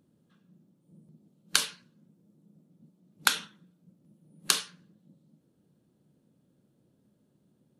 Resonant light switch on and off
A light switch flicks on and off in an empty room. (Like, a totally empty room. No furniture, or anything.)
click, light, light-switch, off, switch, switches, toggle